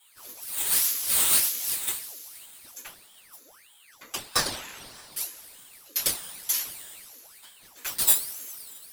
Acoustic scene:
kitchen